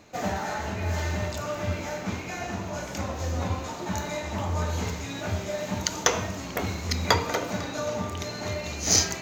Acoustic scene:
restaurant